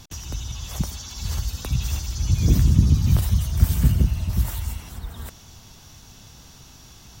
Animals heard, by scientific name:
Neotibicen tibicen